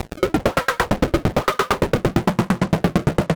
Mare in heat